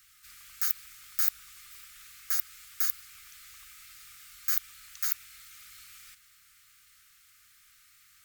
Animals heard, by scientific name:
Poecilimon veluchianus